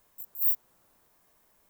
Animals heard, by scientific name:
Antaxius kraussii